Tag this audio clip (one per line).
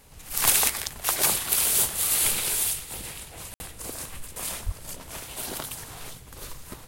nature
field-recording
steps